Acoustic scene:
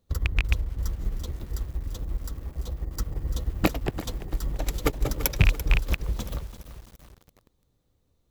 car